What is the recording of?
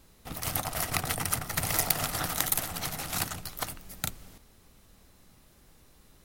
Short potpourris rustling sound made by stirring a bowl of it
rustle, potpourris, scrunch, crackle, crunch